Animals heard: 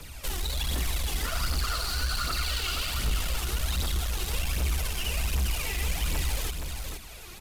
American Crow, American Robin, Blue-headed Vireo, Pine Warbler, Red-winged Blackbird